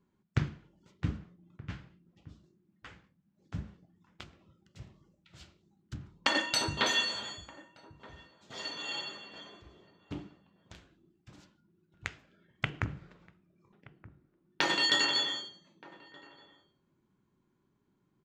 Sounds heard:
cutlery dishes, footsteps